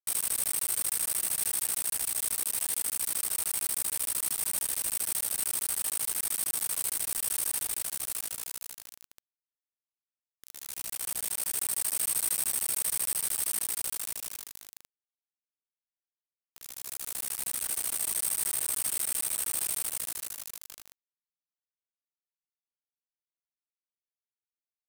cicada glisson synthesis
A cicada's stridulation was modeled digitally using a form of granular synthesis known as glisson synthesis.
synthesis, cicada, granular, glisson, glisson-synthesis, bioacoustics, pulsar-synthesis